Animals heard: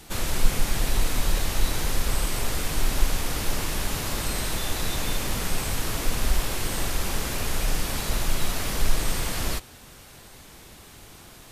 Brown Creeper, Mountain Chickadee